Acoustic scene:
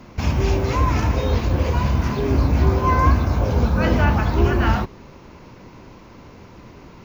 park